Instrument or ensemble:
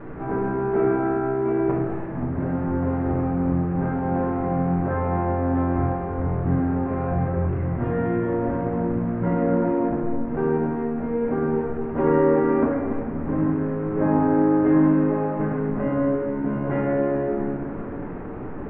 acoustic guitar